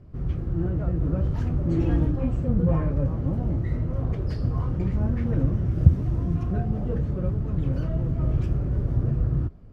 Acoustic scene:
subway